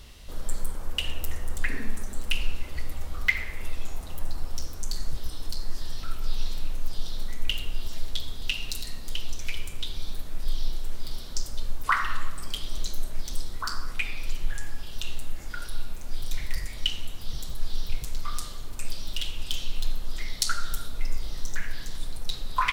Dripping B18h30m06s08apr2013
Mono ambient of water drops recorded in an unfinished, abandoned house in spain. The room had raw concrete walls and was kind of big, hence the natural reverb. Recorded with an Sennheise ME66 Directional Mic on a Fostex FR2-LE.
Doing so, the noise should be at an acceptable level.
water, drops, building